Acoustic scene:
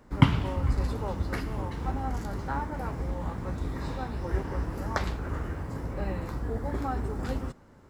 residential area